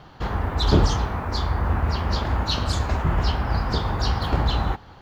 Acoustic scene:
park